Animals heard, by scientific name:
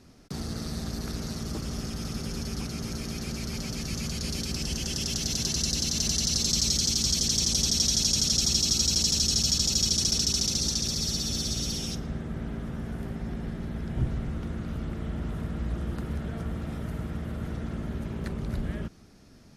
Neotibicen tibicen